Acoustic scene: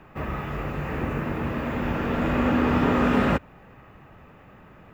residential area